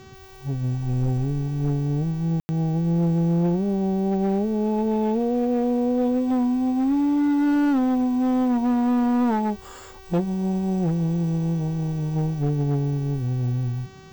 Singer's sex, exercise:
male, scales